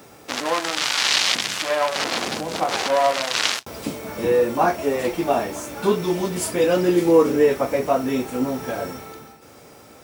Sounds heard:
speech, human voice